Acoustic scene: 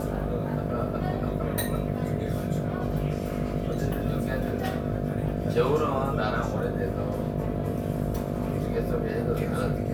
crowded indoor